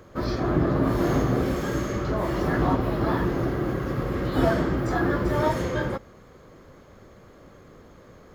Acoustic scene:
subway